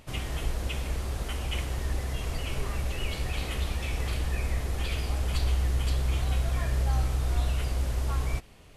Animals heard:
American Robin, Common Grackle